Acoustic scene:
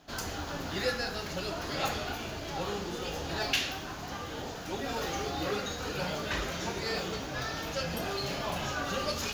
crowded indoor